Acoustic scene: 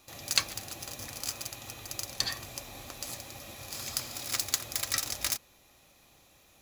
kitchen